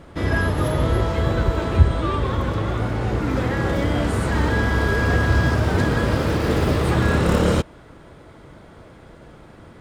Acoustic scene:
street